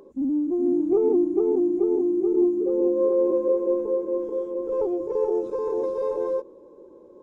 vocal harmony
exploring using my voice as an ambient pad sound.
harmony, vocal, pad, ambient